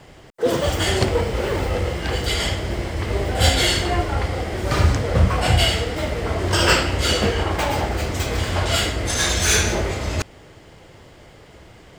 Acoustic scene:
restaurant